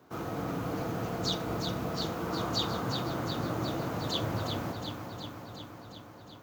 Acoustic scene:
park